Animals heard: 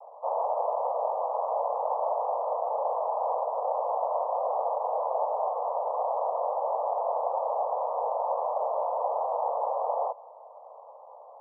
Red-eyed Vireo